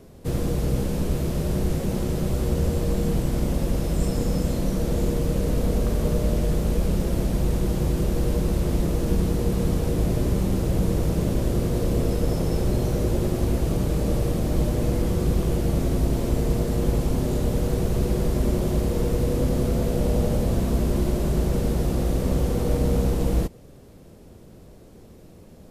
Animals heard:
Black-throated Green Warbler, Golden-crowned Kinglet